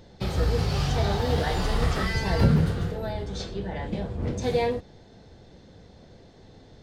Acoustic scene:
bus